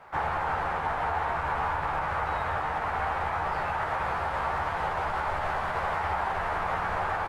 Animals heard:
Gray Catbird